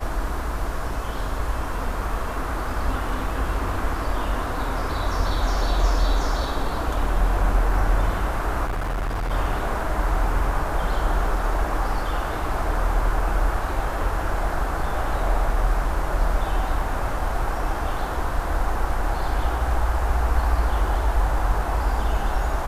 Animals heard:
Ovenbird, Red-eyed Vireo